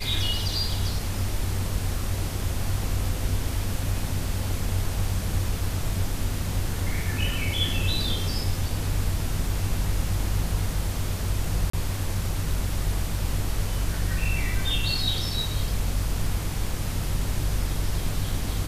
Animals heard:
Ovenbird, Swainson's Thrush